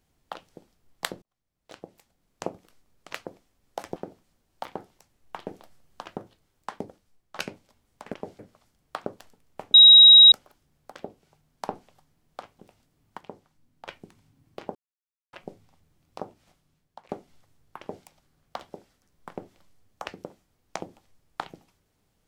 concrete 09a highheels walk
Walking on concrete: high heels. Recorded with a ZOOM H2 in a basement of a house, normalized with Audacity.